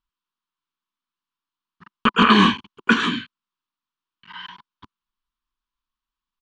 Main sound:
throat clearing